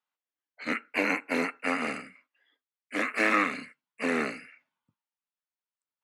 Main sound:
throat clearing